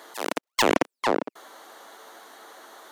Randomly generated 8-Bit sound.
8-bit, arcade, chip, chiptune, lo-fi, retro, video-game